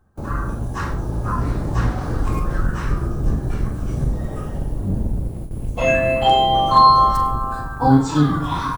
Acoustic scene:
elevator